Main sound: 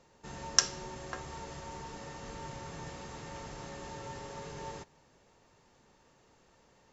valve